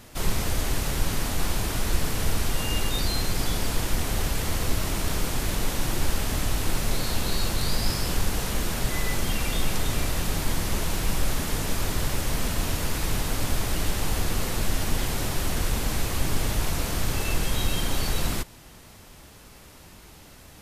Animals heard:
Black-throated Blue Warbler, Hermit Thrush